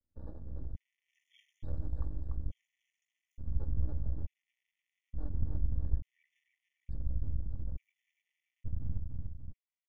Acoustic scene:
crowded indoor